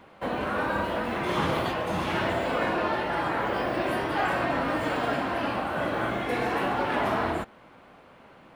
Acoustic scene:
crowded indoor